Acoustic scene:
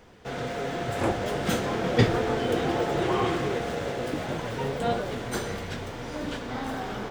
subway